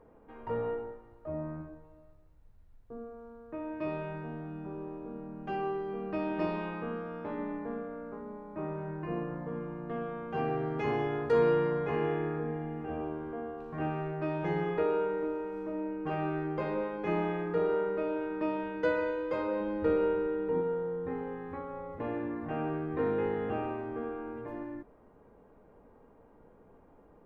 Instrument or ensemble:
solo piano